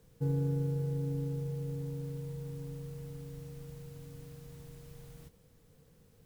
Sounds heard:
acoustic guitar, strum, guitar, plucked string instrument, musical instrument, music